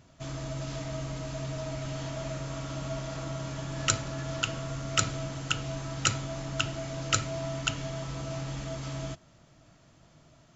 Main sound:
valve